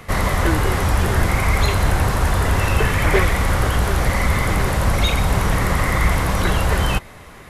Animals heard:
American Robin, Wood Thrush